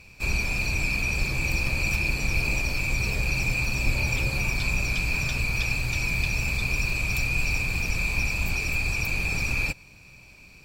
Thailand countryside at 6PM, recorded with DBX RTA-M microphone.
insects, field-recording, crickets, nature